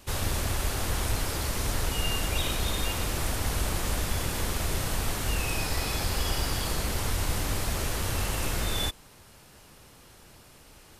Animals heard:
Hermit Thrush, Orange-crowned Warbler